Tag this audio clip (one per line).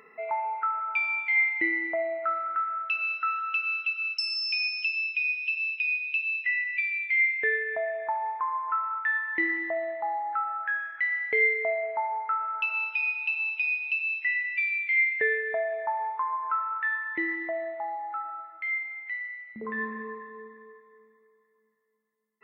instrumental
music-box
classical